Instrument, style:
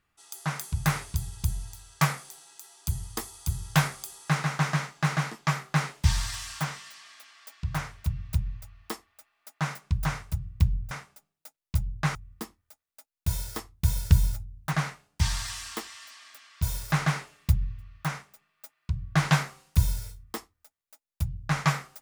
drum kit, rock